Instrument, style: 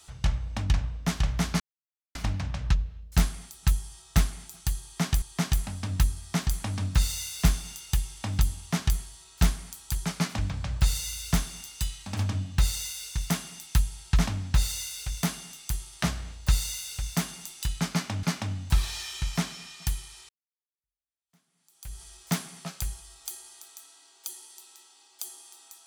drum kit, jazz